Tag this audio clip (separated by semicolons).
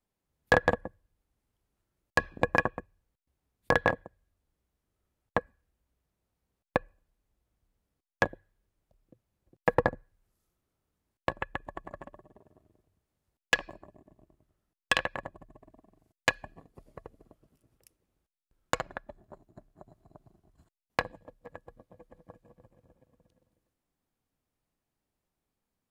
caida; close-up; drop; impact; madera; wood